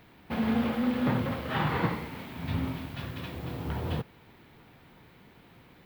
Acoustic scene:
elevator